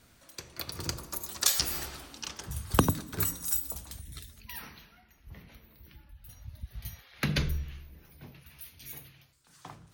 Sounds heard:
door open close, footsteps, keychain